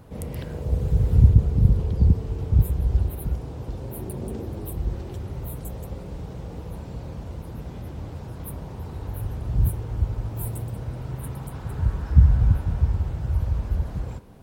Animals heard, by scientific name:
Caedicia simplex